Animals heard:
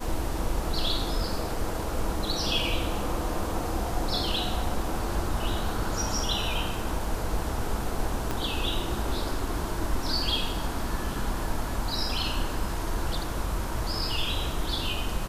Red-eyed Vireo